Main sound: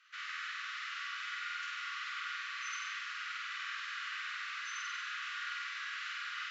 fan